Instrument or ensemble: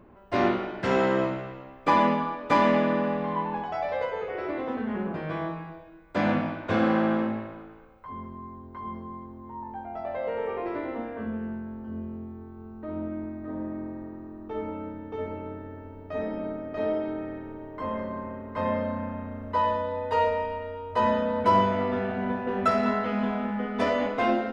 solo piano